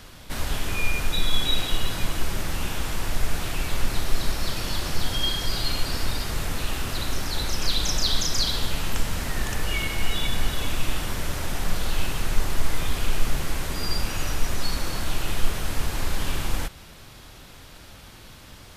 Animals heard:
Hermit Thrush, Ovenbird, Red-eyed Vireo